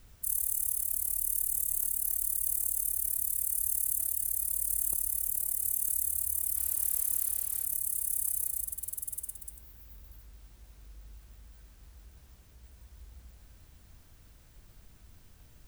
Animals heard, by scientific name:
Bradyporus dasypus